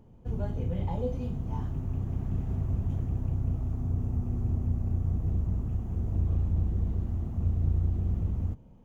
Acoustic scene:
bus